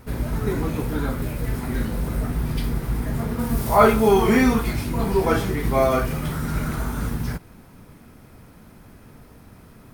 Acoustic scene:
restaurant